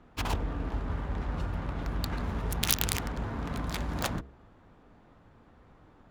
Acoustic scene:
residential area